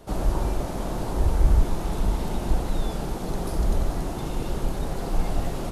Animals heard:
Red-winged Blackbird